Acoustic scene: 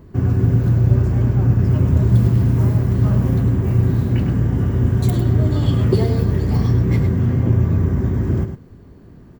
subway